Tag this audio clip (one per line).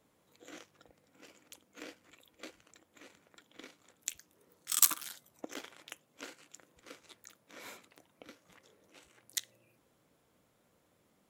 crunchy
OWI
chewing
crisps
dry-food
sfx
chips
sound-effect
eating